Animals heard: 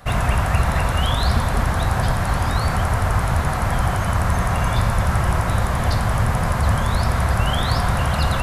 Northern Cardinal